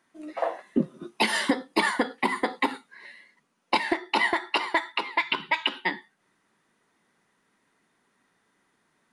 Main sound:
cough